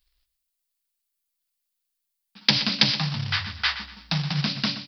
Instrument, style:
drum kit, neworleans